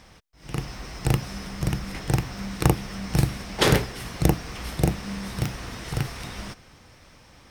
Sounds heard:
tap